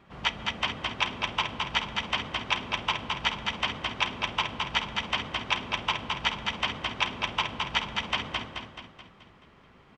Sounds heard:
clock, mechanisms